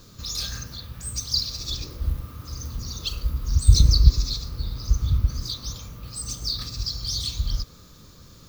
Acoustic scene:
park